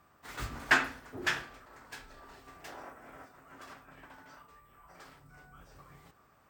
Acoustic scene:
elevator